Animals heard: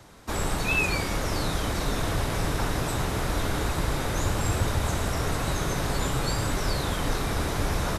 Golden-faced Tyrannulet, Rufous-collared Sparrow